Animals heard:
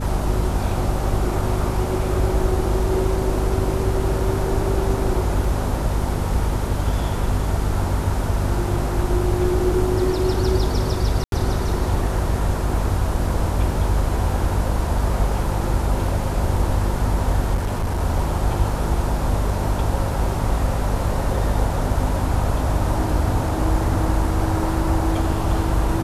Swamp Sparrow